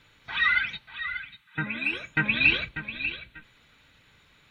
Creepy Guitar-Medium delay
Some spooky sound effects created by using my guitar and a vintage analog delay unit. Medium delay.
delay, guitar